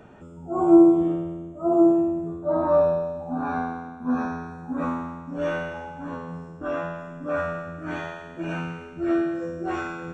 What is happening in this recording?
Robot Chant Loop
Female voice robotized - several plugins. Done in Wavelab.
female, robotized, singing, voice